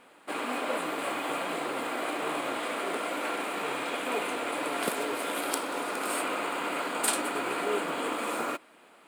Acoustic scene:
subway